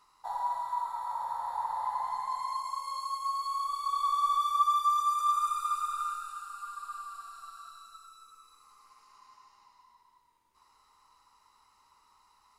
Futuristic Space Sound
A futuristic terror space sound
Sound, Space, Future, Terror